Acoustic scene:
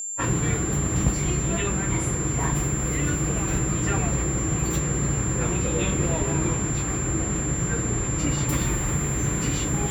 subway